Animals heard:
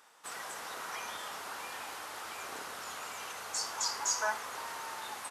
Rufous-capped Warbler